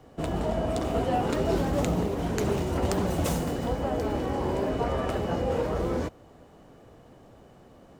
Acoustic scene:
crowded indoor